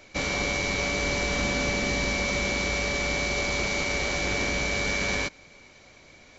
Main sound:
pump